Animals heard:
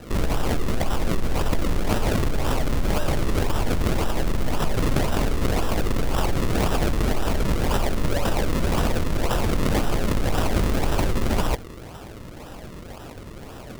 Hermit Thrush